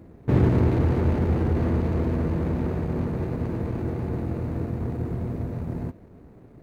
All 88 Final
Simultaneous sounding of all 88 piano keys at a constant velocity using Native Instrument's "The Grandeur".